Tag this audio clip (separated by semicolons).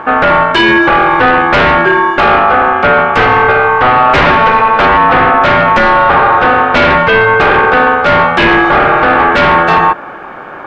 acoustic; loop